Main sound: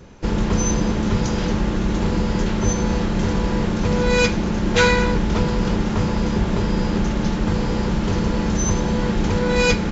slide rail